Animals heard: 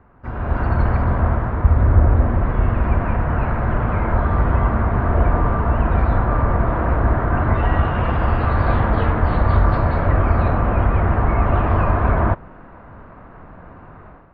Baltimore Oriole, Gray Catbird, Red-winged Blackbird